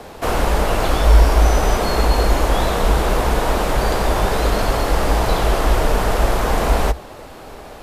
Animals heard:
Black-throated Green Warbler, Blue-headed Vireo, Eastern Wood pewee